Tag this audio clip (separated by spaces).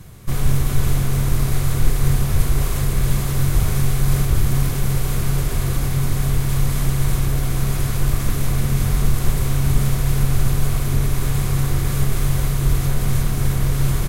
boat boating engine fishing lake motor ocean water waves